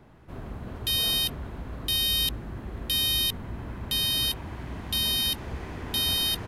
zebra crossing 120711
12.07.2011: about 23.30. the zebra crossing on Niepodleglosci Av. (Poznan in Poland). in front of Economic University. The sound of beeping traffic lights.
beeping, cars, field-recording, noise, poland, poznan, signal, traffic, zebra-crossing